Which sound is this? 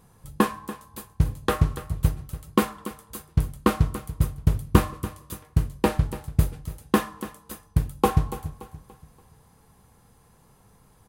Hihat10 4m 110bpm
Acoustic drumloop recorded at 110bpm with the h4n handy recorder as overhead and a homemade kick mic.
acoustic, drumloop, drums, h4n, loop